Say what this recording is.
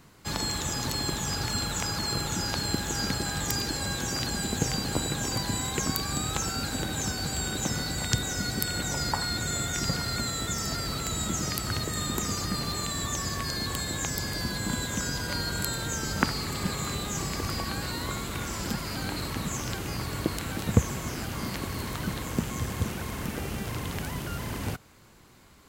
recording of a pottetd plant in a sink.
the pieces of bark etc. in the soil make sounds like
birds, insects or motorbikes while soaking up the water.
recorded using a zoom h2 lying on the soil, no further
processing except normalizing.
crackling, field-recording, nature, soaking, water